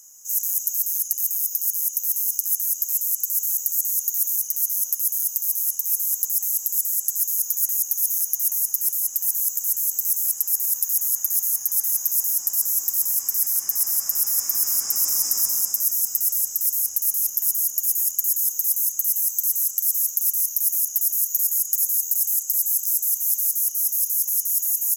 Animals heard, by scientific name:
Ducetia japonica